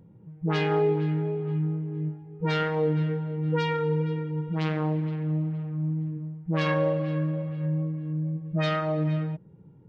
Flutter wave melody
a Flutter Wave synth created on a MIDI keyboard
to use just show me in comments
Electro, melody, Pop